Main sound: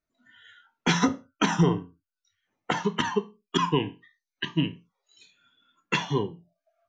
cough